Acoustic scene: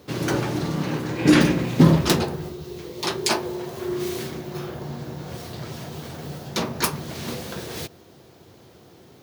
elevator